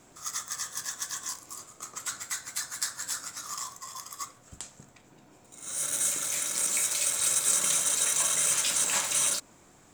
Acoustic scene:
restroom